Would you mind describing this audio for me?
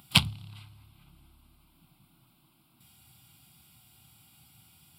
Balloon Bass 04
Balloon Bass - Zoom H2